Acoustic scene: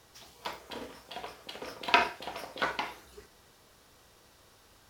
restroom